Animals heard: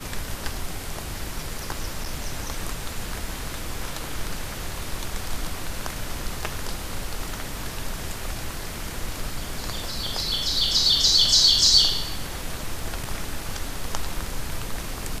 Blackburnian Warbler, Golden-crowned Kinglet, Ovenbird